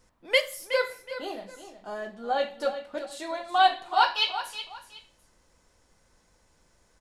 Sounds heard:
female speech and woman speaking, speech, human voice